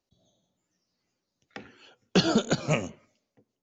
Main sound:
cough